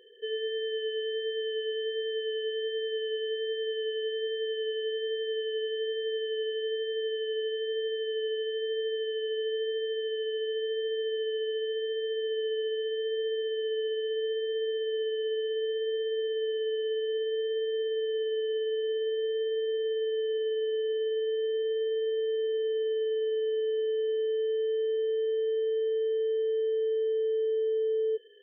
Long stereo sine wave intended as a bell pad created with Cool Edit. File name indicates pitch/octave.
bell, synth, multisample, pad